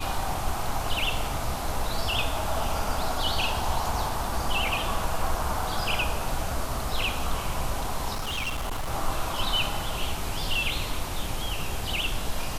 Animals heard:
Chestnut-sided Warbler, Ovenbird, Red-eyed Vireo, Rose-breasted Grosbeak, Scarlet Tanager